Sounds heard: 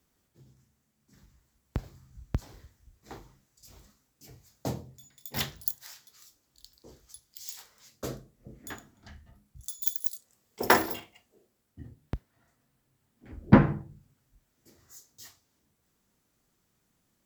footsteps, keychain, wardrobe drawer open close